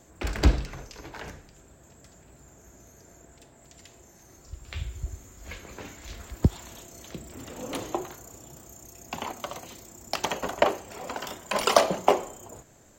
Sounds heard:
wardrobe drawer open close, window open close